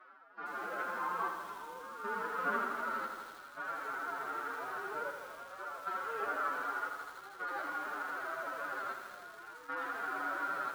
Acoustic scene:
residential area